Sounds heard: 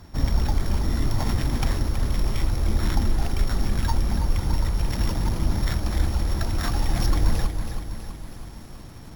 stream, bird, wild animals, animal, water